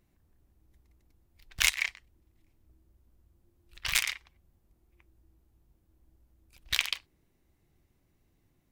BTLshk(largepills)(T10)
I put several large pills in a small prescription bottle and shook it. There aren't many pills in the bottle so the bottle would sound more empty.
pills, shaking